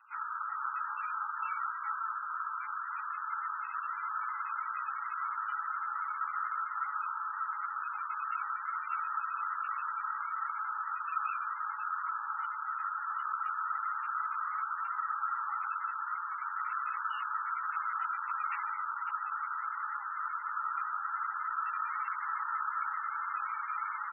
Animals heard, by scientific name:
Magicicada septendecula